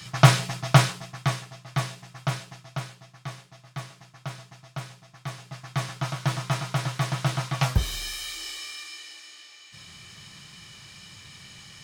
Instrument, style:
drum kit, jazz